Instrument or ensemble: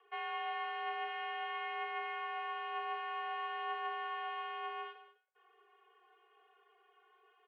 harmonica-hohner-special